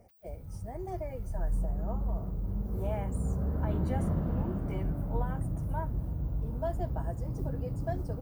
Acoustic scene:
car